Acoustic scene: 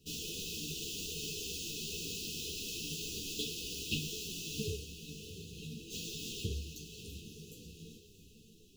restroom